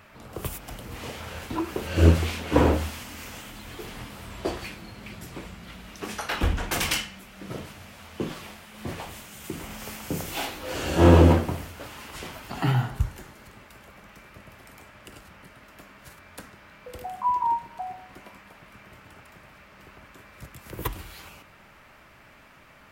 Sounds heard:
footsteps, keyboard typing, phone ringing, window open close